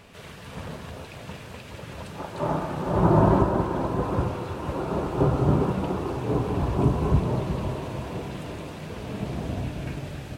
Single Thunder Clap
Amazing- a single and long clap of thunder during a summer thunderstorm.